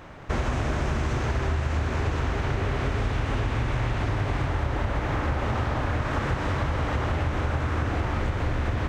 Heavy Traffic From 7th floor 7PM
Ambiance, CITY, OPEN, Paris, TRAFFIC, WINDOW